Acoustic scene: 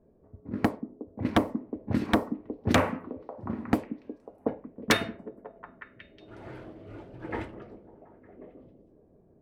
kitchen